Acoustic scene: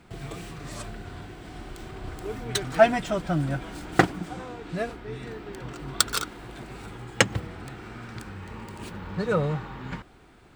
car